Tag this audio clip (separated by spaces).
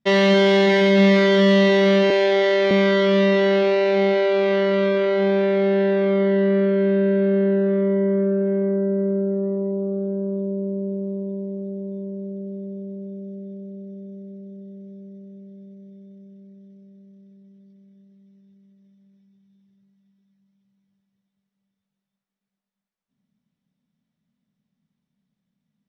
distorted distorted-guitar distortion guitar guitar-notes single single-notes strings